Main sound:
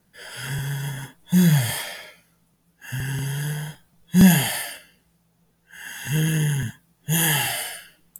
sigh